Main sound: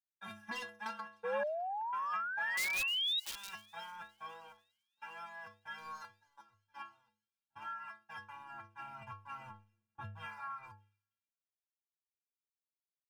laughter